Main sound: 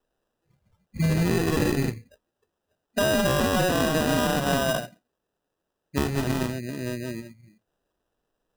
sigh